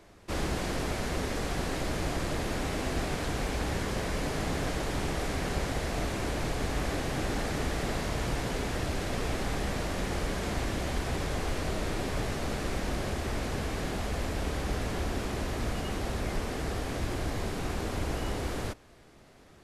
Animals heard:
unidentified bird